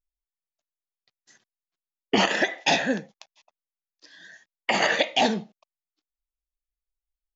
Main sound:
cough